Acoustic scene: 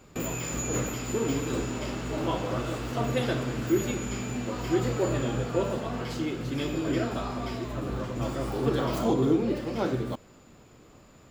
cafe